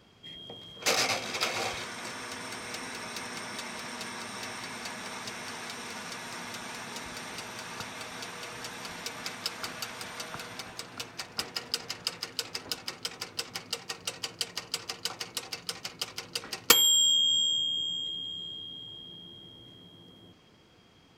overn timer-ding
over timer clicking and ding
cooking, clicking, oven, timer, ding, oven-timer